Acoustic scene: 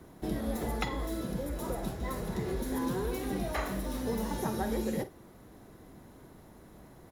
restaurant